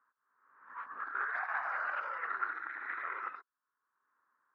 A zombie demonic sound. Support me by checking out my podcast: